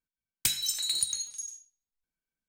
The unmistakable sound of a plate breaking on concrete